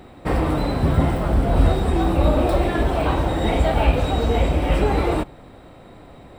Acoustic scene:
subway station